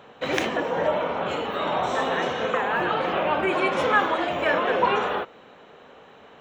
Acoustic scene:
cafe